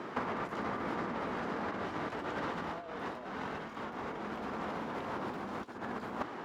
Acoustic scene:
residential area